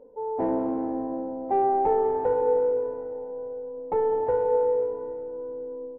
Twlight Piano loop
film, harmony, music, sleep, atmosphere, piano-loop, song, movie, cinematic, forest, sample, Piano, atmospheric, moon, dramatic, loop, midnight, low-fi, serenity, orchestra, fairy, cello, peace, suspense, video-game, dark, moonlight, strings, fantasy, ambient